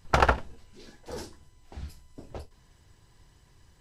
mono field recording made using a homemade mic
in a machine shop, sounds like filename- plastic buffing machine
field-recording, machine, metallic, percussion